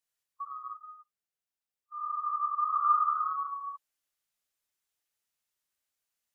182776 18hiltc gun-being-loaded Isolated
Also brought the level up by 20dB. It almost sounds like a bird in the background.
anomaly, unknown, whistling, weird